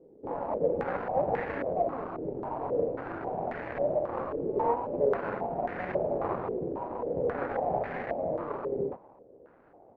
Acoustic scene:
cafe